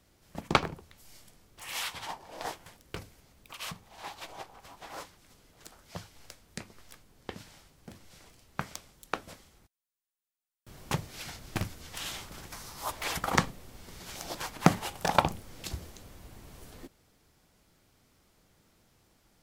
concrete 06d ballerinas onoff
Putting ballerinas on/off on concrete. Recorded with a ZOOM H2 in a basement of a house, normalized with Audacity.